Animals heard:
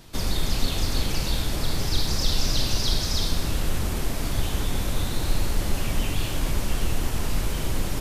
Black-throated Blue Warbler, Black-throated Green Warbler, Ovenbird, Red-eyed Vireo